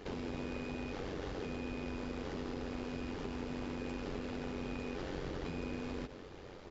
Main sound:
slide rail